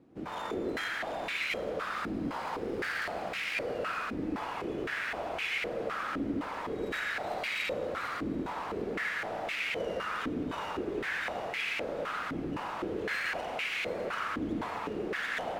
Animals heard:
Hermit Thrush, Orange-crowned Warbler